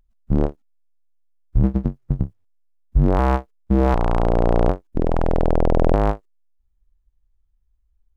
an output from a home made pure data bass generator patch